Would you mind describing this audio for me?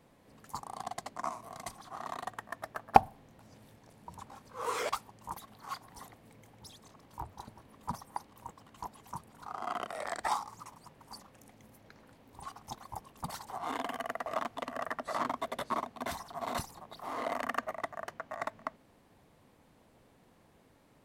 PHOEBE WITH RAQUETBALL 2
My dog chewing on a raquetball.
ball, creepy, dog, pop, rubber, rubber-ball, squeek, weird